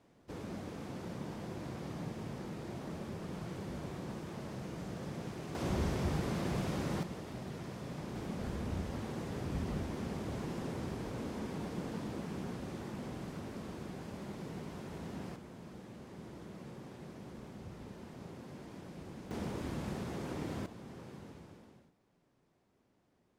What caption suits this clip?
Wind Through Trees
Recorded on a Zoom H4n with a shotgun microphone protected by a Rycote Cyclone wind-shield. The wind was blowing strongly through a small copse. This was in November and there were very few leaves left on the trees.
field-recording, nature, ambient-sound